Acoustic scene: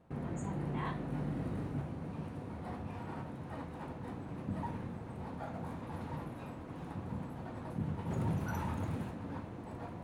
bus